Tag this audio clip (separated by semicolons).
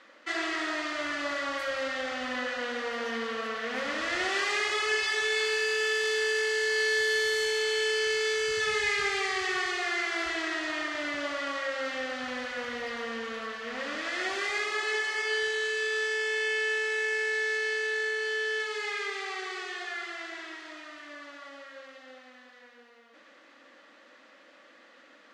atmophere; recording; window; field; syrens